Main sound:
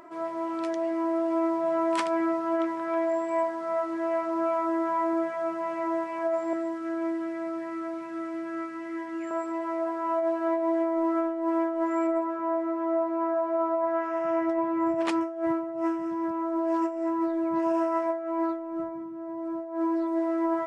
siren